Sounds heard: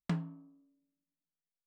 snare drum, drum, percussion, musical instrument, music